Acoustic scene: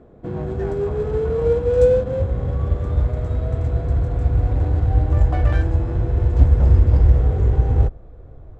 subway